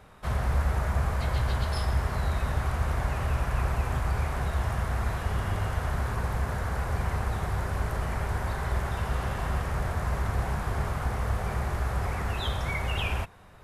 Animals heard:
Baltimore Oriole, Hairy Woodpecker